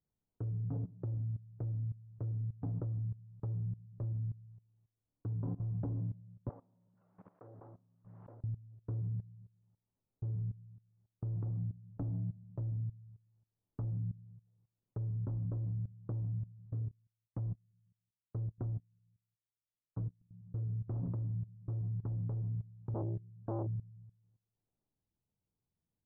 I needed a 17th century drummer. Sort of in the style of Evil Dead "Army of Darkness" but without all the surrounding noise. This is actually a Tanzanian drum (from the 1970's), recorded with a Zoom H2Next and post processed in Audacity. It is slightly pitched down and limited with Waves L1.